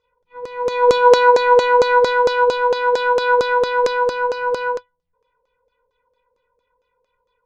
violin arco non vib B3
violin arco non vibrato
non, arco, violin, vibrato